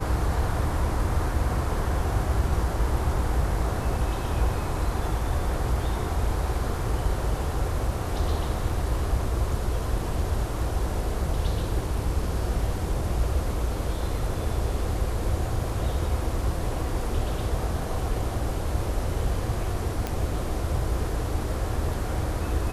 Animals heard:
Tufted Titmouse, Wood Thrush, unidentified bird